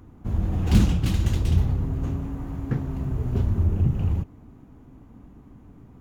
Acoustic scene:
bus